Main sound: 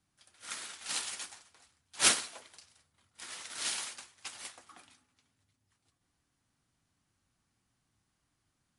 lawn mower